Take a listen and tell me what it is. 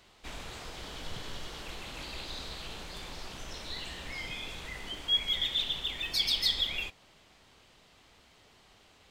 Forest [Chojnów Landscape Park, Poland, 2020-05-30] - recording of the forest soundscape with the singing birds.
Las [Chojnowski Park Krajobrazowy, Polska, 2020-05-30] - nagranie aury dźwiękowej lasu z śpiewem ptaków.
bird, birds, birdsong, field-recording, forest, nature, sound, spring